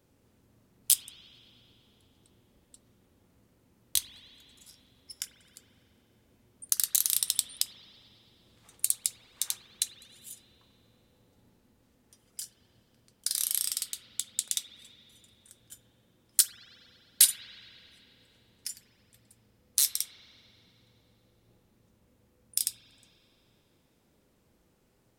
This is a collection of various handcuff sounds. It includes clicking, closing, and general rustling.
Recorded using a Tascam DR-60D and Neewer Shotgun Mic.